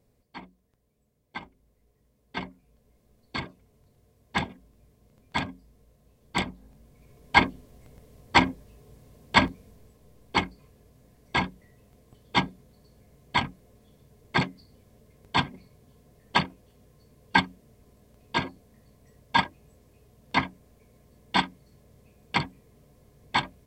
Contact mic recording of a clock.